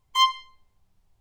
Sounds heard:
bowed string instrument, musical instrument, music